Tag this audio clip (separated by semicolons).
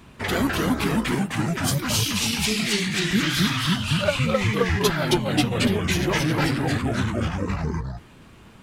remix; glitch; sci-fi; trout; troutstrangler; weird; generic; strangler; santa; claus; santa-claus; holiday